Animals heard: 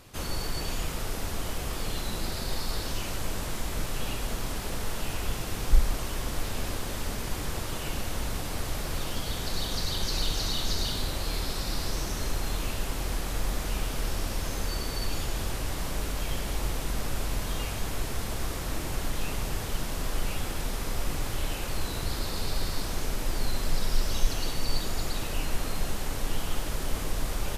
Black-throated Blue Warbler, Black-throated Green Warbler, Ovenbird, Red-eyed Vireo